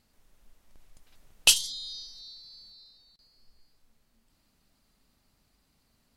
Sword Clash 3
Two swords clash together! Use for whatever you'd like.
Ting, Weapon, Hit